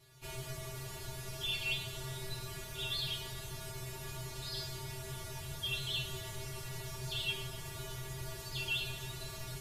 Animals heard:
Eastern Wood pewee, Red-eyed Vireo